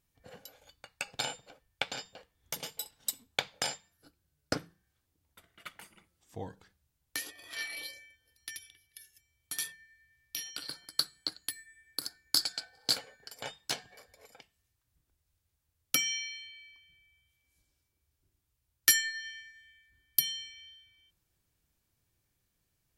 Various utensils clinking on wine glasses. Great for layering.